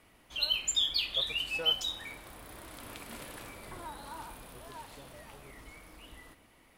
This is common forest bird Sylvia atricapilla. It was recorded with Zoom H2N (XY), in the forest in Kielce in Poland